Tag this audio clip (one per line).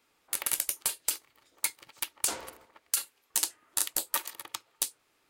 power
voltage
electricity
circuitbending
arc